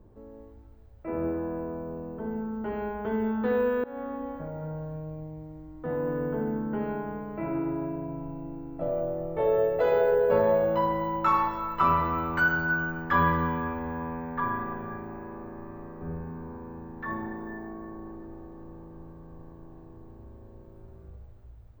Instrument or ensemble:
solo piano